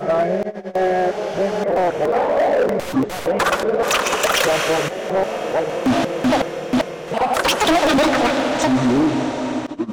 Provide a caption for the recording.
Radically cut up voice samples
concrete, edits, industrial, music, tape, ups